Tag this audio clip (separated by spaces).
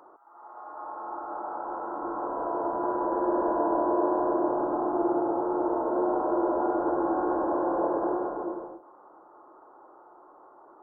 alert change signal whizz